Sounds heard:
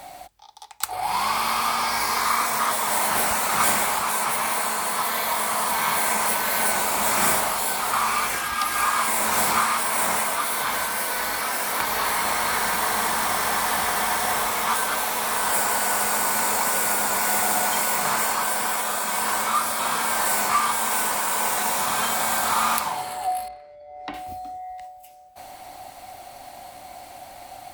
bell ringing, vacuum cleaner